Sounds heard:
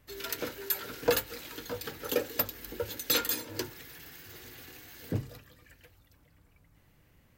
cutlery dishes, phone ringing, running water